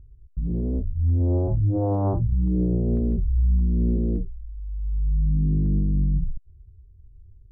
A deep dark bass slide.